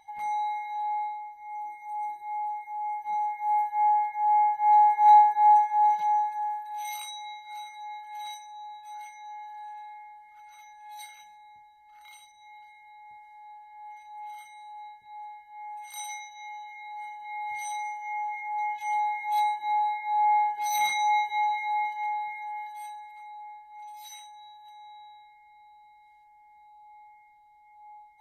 Tibetan Singing Bowls Improv
Percussive and drone sounds made with several Tibetan singing bowls, from the instrument collection of my friend in Kashiwa, Japan.
Recorded with Zoom H2n in MS Stereo.